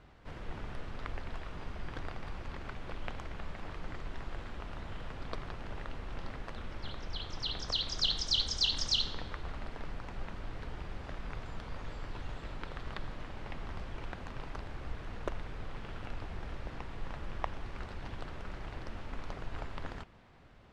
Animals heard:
Blackburnian Warbler, Ovenbird